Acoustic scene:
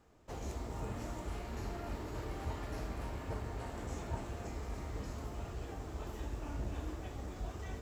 crowded indoor